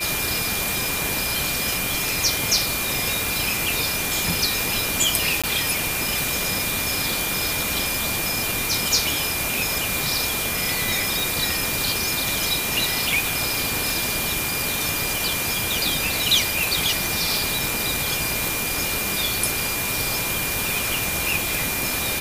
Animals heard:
Collared Sunbird, Pale White-eye